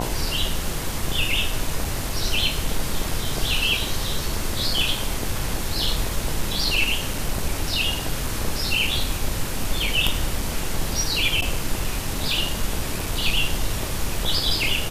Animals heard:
Red-eyed Vireo